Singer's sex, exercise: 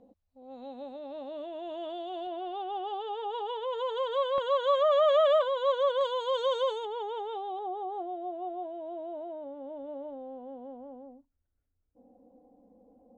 female, scales